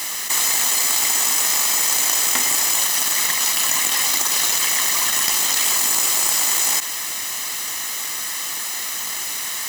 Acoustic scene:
kitchen